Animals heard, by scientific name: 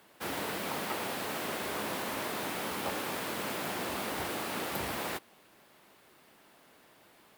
Antaxius hispanicus